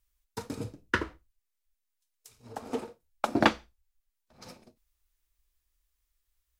Wooden Chair - pull up a chair fx (lift, scoot, placement)
Pull up a chair and have a seat! A wooden dining room chair was used to lift, scoot, and place on a hard, concrete floor.
Gear: Zoom H6, SSH-6 Shotgun capsule, windscreen.